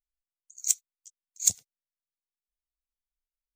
Encendedor (Click)
mechero, lighter, encendedor